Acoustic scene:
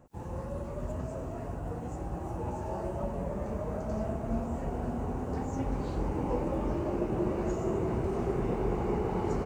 subway